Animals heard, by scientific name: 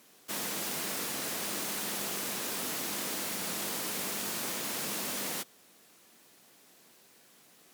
Chorthippus mollis